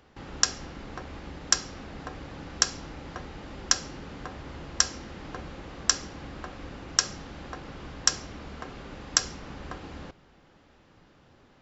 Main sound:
valve